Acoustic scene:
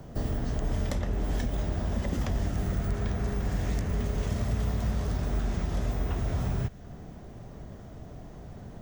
bus